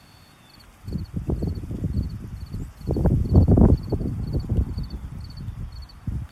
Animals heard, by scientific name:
Gryllus pennsylvanicus